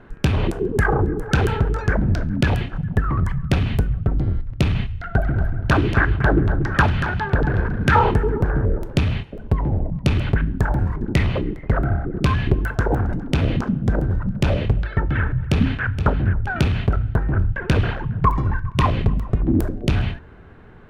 wtfgroove cut
Trashy drumgroove - 31 bars at 110 Bpm with a deranged electronic sequencer created with Reaktor 5
beat, electronic, industrial, sequencer